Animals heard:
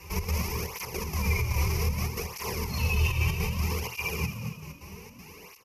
Baltimore Oriole, Wood Thrush